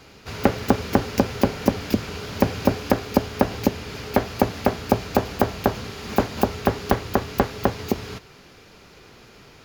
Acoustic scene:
kitchen